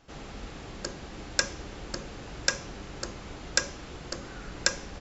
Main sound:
valve